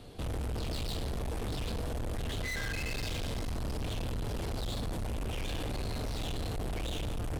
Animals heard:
Eastern Wood-Pewee, Red-eyed Vireo, Wood Thrush